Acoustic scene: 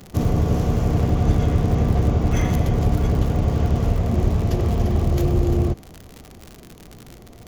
car